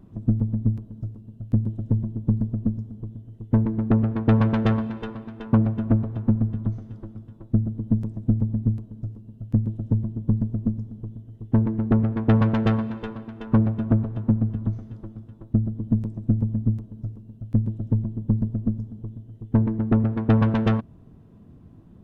Rhythmic synth pulses
square-wave, pulses